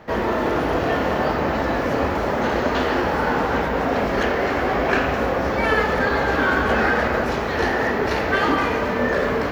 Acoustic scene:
crowded indoor